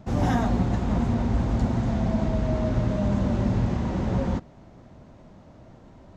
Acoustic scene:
subway